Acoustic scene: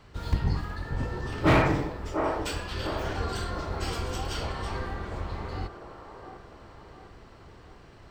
restaurant